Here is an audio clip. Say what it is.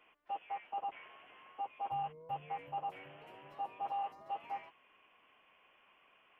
ASPM - A10 Part 1
synthesis, sampling, analysis, transformations